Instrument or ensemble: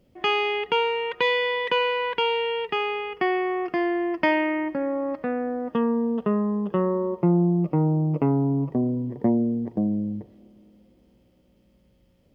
electric guitar